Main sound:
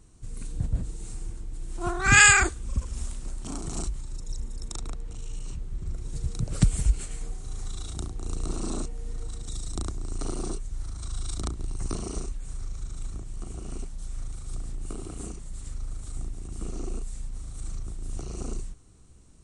cat meow